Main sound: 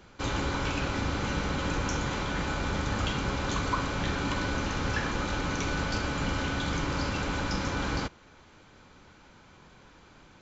pump